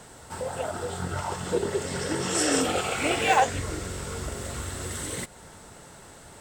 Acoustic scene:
street